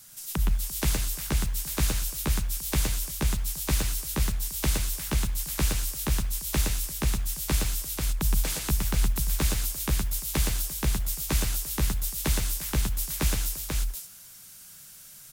clubgroove complete 1
club, dance, Glubgroove, house, samples, techno, trance